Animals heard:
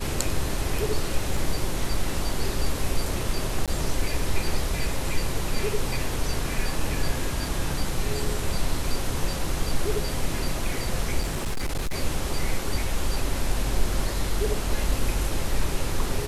Andean Motmot